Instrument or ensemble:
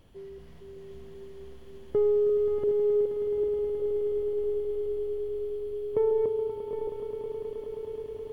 electric guitar